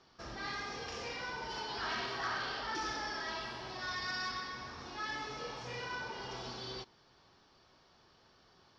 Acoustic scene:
cafe